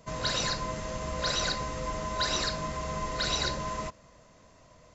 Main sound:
slide rail